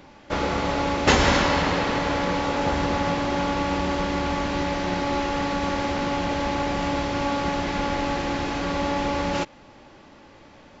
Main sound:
fan